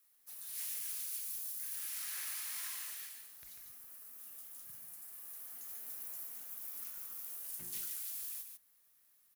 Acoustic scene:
restroom